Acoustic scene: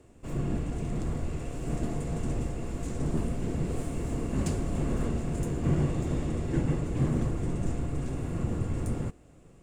subway